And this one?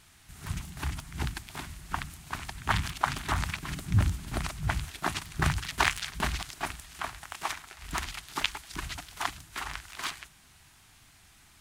Walk on gravel, grass, wet grass and more. Short runs and start/stops as well.